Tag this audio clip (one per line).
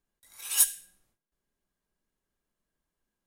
blade
cook
cooking
couteau
cuisine
food
kitchen
knife
knife-slash
slash
slice
slicing